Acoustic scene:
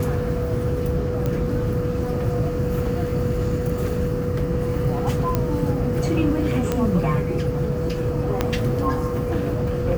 subway